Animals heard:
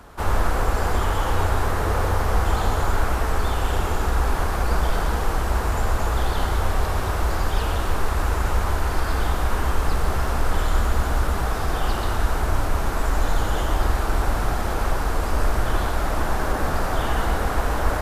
Black-capped Chickadee, Red-eyed Vireo